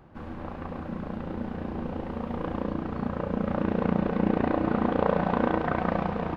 Helicopter Flyby, Distant, A
Raw audio of a helicopter taking off from a nearby field hidden behind some trees, hovering for a moment above the trees (with the sound no longer muffled), before flying away from the recorder. The helicopter was roughly 100 meters away.
An example of how you might credit is by putting this in the description/credits:
The sound was recorded using a "H1 Zoom recorder" on 8th October 2017.
distant, flyby, helicopter